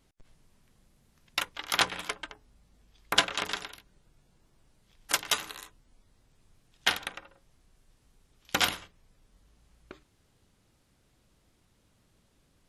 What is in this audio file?
puzzle pieces 2
Jigsaw puzzle pieces being dropped onto a table, several versions
drop, puzzle-pieces, puzzle, rattle, pieces, jigsaw